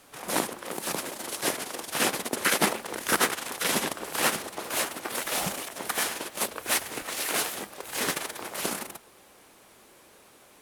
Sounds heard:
walk and footsteps